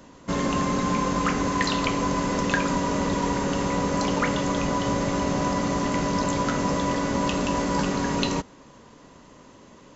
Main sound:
pump